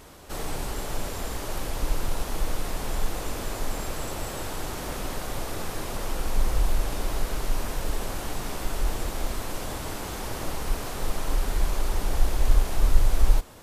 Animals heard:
Golden-crowned Kinglet